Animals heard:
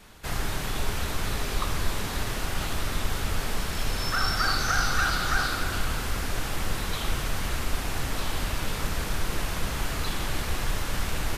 American Crow, Black-throated Green Warbler, Ovenbird, Red-eyed Vireo